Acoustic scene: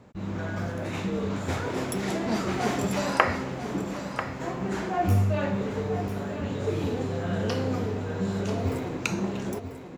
restaurant